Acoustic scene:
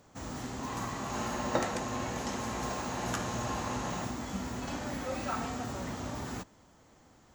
crowded indoor